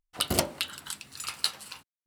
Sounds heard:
keys jangling, domestic sounds and home sounds